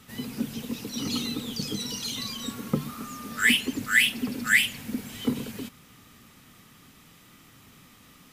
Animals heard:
Slate-colored Boubou, White-headed Buffalo-Weaver